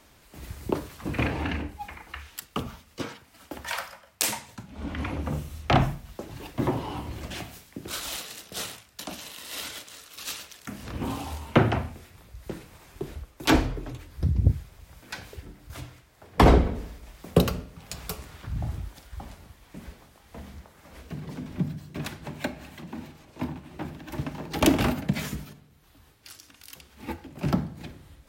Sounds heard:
door open close, footsteps, wardrobe drawer open close